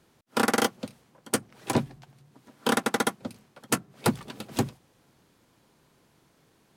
MITSUBISHI IMIEV electric car HANDBRAKE
electric car HANDBRAKE